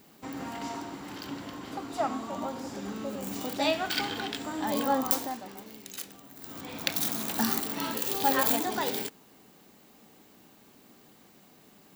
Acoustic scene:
cafe